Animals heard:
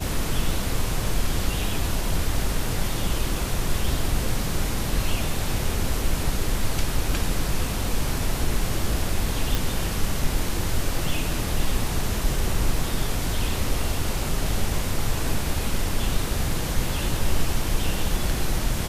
Red-eyed Vireo